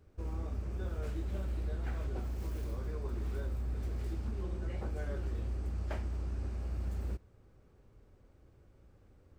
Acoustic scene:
bus